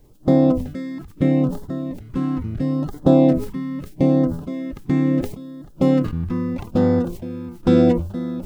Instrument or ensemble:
acoustic guitar